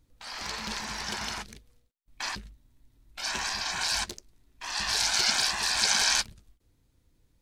Shaving cream spray
shaving cream dispenser long and short
aerosol, can, spray, spray-can, whipping-cream